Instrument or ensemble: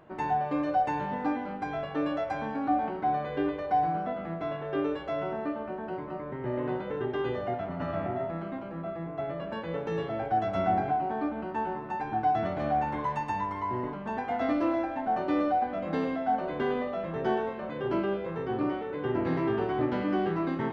solo piano